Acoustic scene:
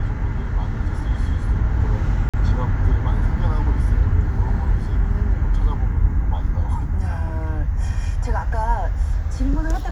car